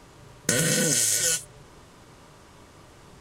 fart poot gas flatulence flatulation explosion noise weird
beat, car, computer, fart, flatulence, gas, weird